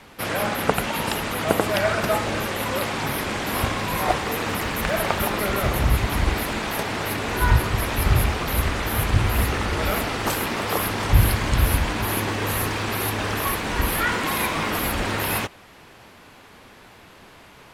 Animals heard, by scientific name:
Atrapsalta encaustica